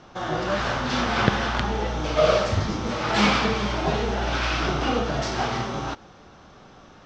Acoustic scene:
crowded indoor